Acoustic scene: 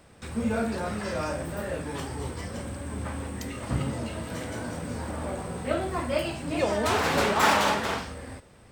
restaurant